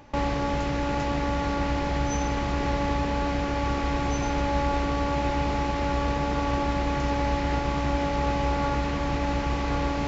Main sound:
fan